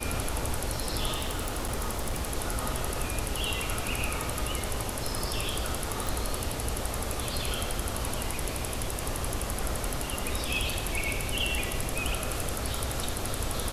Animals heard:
American Robin, Canada Goose, Red-eyed Vireo